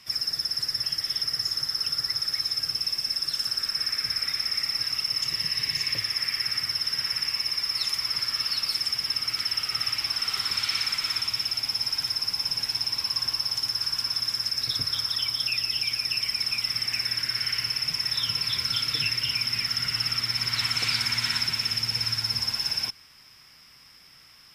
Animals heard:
White Helmetshrike